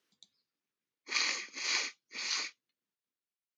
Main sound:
sniff